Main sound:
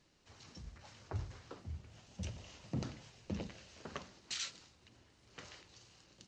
footsteps